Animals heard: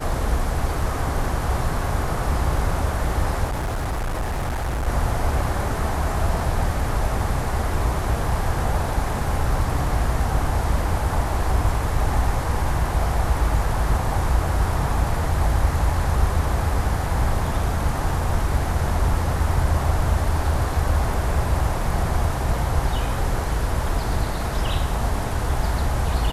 Blue Jay, Red-eyed Vireo